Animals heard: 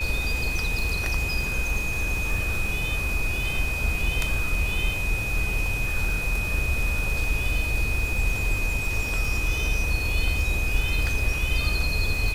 American Crow, Black-and-white Warbler, Black-throated Green Warbler, Red-breasted Nuthatch, Winter Wren